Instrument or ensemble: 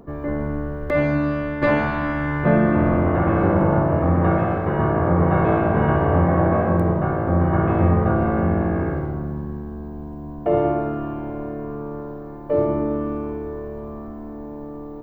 solo piano